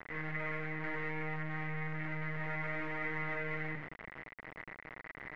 06-synSTRINGS90s-¬SW
synth string ensemble multisample in 4ths made on reason (2.5)
d, 1, multisample, synth, strings